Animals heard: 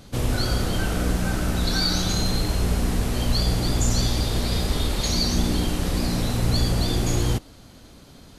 American Goldfinch, Black-capped Chickadee, Eastern Wood-Pewee